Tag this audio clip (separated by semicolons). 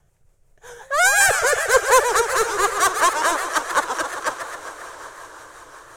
laughing; laughter; laugh; woman; female; giggle